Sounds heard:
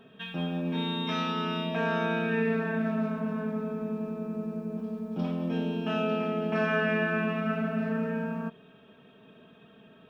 guitar, plucked string instrument, musical instrument, music